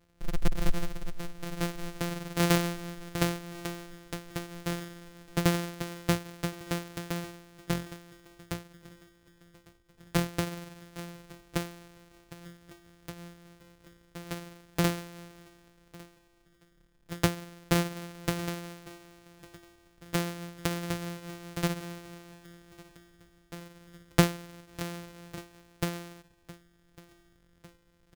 Studio recorded bell microphone schoeps Ortf mixed with Neuman U87
Foley, Studio, Bells